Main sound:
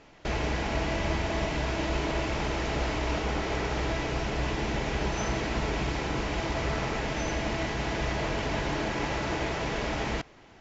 fan